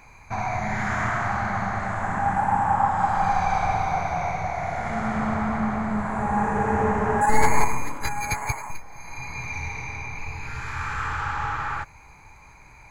Space Radio Interference
Eery distant radio chatter from outer space. Or creepy haunting voices from another realm. Or... whatever comes to your mind.
Made with Reaktor 6, TG-8H by lazyfish, Output Movement, Eventide Blackhole Reverb. Processed with Ozone 4 in Logic Pro X.
science-fiction, futuristic, radio, between, demons, good, space, sci, science, ufo, alien, battle, fi, tech, epic, harry, wind, magic, potter, chatter, aliens, fiction, voice, sci-fi, evil